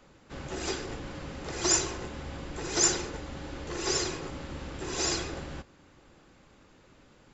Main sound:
slide rail